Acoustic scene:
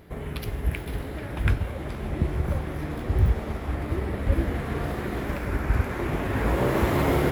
residential area